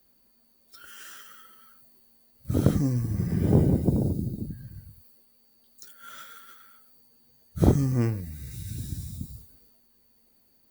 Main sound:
sigh